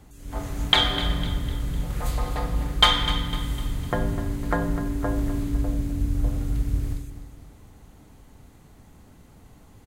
Exploration of the handrail eco, that keeps up with the stairs. Sound produced with the touch of the finger touching with different duration and speed in the handrail.
handrail, public-space, field-recording